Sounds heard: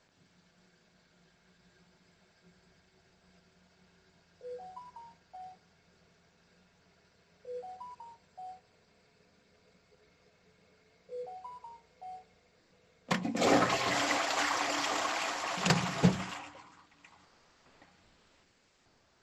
phone ringing, toilet flushing